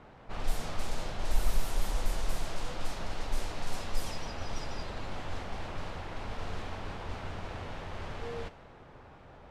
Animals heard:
Yellow-rumped Warbler